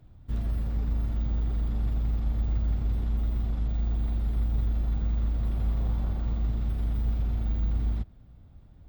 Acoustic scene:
bus